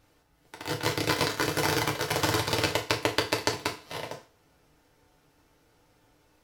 cartoon strech
cartoon style streching/straining sound